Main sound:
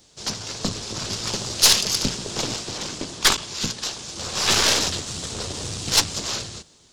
footsteps